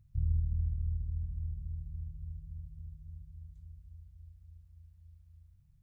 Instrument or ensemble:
bass drum